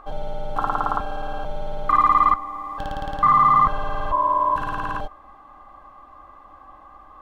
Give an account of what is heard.
A rhythmic sequence of sounds glitchy but melodic. I forget how I made this.
rhythm, sequence, glitch, digital